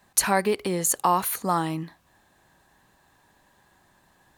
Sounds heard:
female speech and woman speaking, speech, human voice